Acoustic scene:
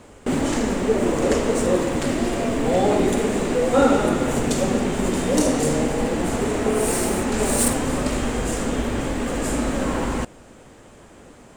subway station